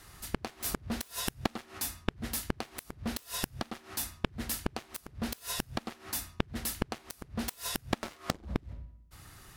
A drum beat with syncopated hihat pattern. Compressed.